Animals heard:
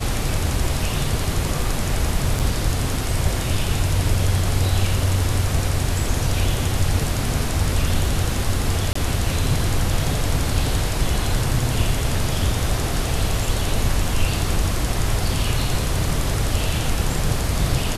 Red-eyed Vireo